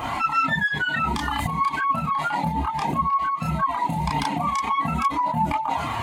A traditional band playing in Lamas, Peru
band, drums, flute, Lamas, Peru, tradition